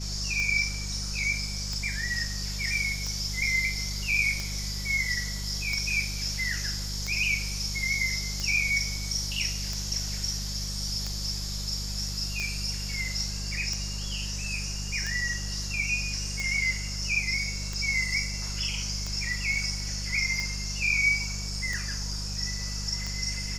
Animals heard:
Black-faced Antthrush, Buff-breasted Wren, Hauxwell's Thrush, Ringed Antpipit, Thrush-like Wren, unidentified bird